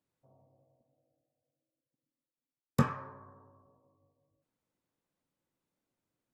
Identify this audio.
timp modhits
some 'modified' timpani hits. various techniques such as damping the head with one hand, striking and then pressing or sliding with the mallet, playing with fingers, etc. 'performed' (i am not a timpanist) on both drums, tuned to G (low) and C (high). mono, mic positioned about 80 cm above and between drums.
drum, drums, flickr, hit, percussion, timpani